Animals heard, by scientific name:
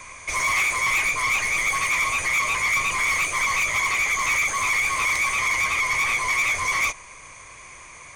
Boana albomarginata, Leptodactylus notoaktites